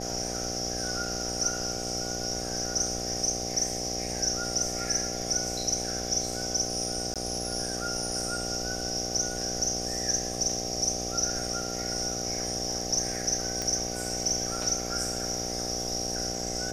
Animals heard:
Dusky-throated Antshrike, Gray Antbird, Plumbeous Pigeon, Ruddy Pigeon, Thrush-like Wren, White-throated Toucan